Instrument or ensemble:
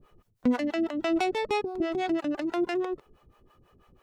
acoustic guitar